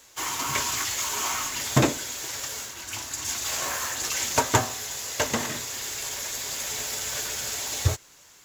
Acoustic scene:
kitchen